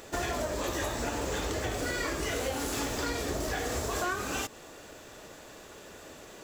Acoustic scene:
crowded indoor